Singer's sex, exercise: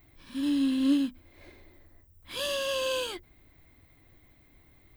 female, long tones